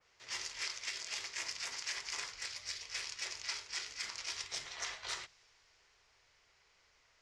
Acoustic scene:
restroom